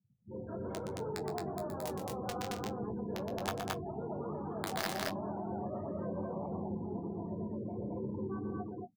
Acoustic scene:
car